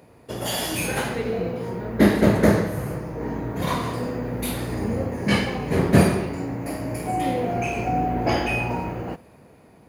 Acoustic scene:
cafe